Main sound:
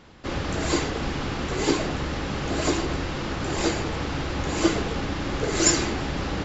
slide rail